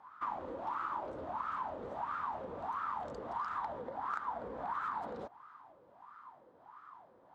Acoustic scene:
residential area